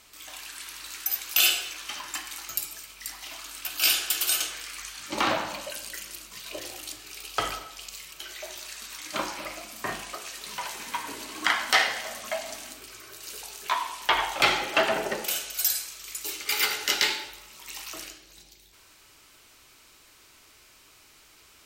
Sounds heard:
cutlery dishes, running water